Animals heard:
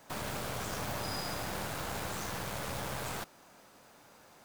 Blue Jay, Red-eyed Vireo